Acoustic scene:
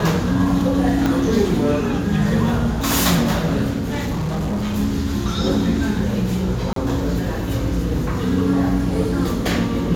restaurant